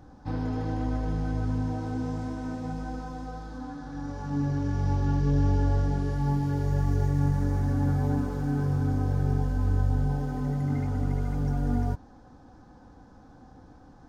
relaxation music #31
Relaxation Music for multiple purposes created by using a synthesizer and recorded with Magix studio.